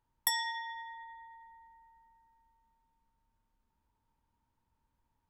Wine glass clink
Jingle sound of Czech crystal wine glass
glass, spoon, jingle